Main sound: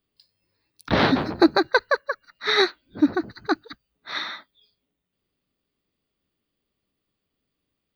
laughter